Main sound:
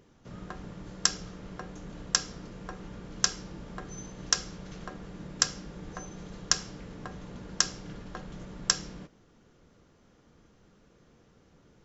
valve